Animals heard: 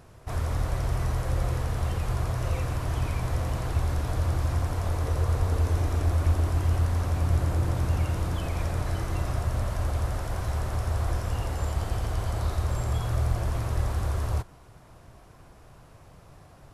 American Robin, Song Sparrow